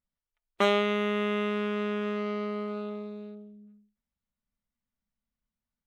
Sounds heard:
wind instrument and woodwind instrument, musical instrument, music